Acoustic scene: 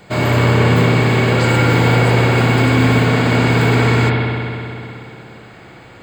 subway